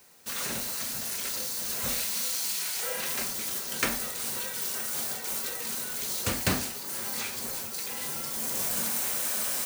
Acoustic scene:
kitchen